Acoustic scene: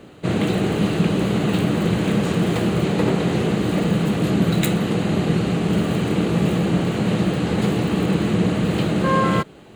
subway